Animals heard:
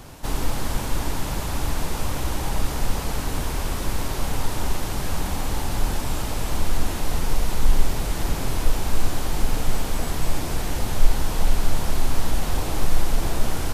Golden-crowned Kinglet